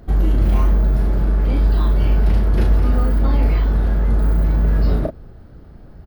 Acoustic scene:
bus